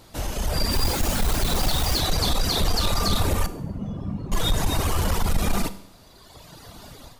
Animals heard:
Black-throated Green Warbler, Hermit Thrush, Ovenbird